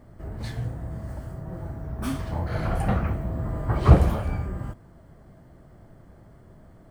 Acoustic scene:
subway